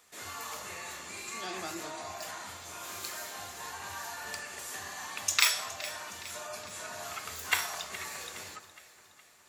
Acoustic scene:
restaurant